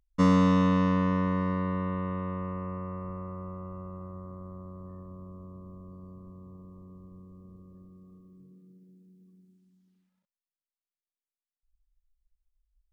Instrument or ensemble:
harpsichord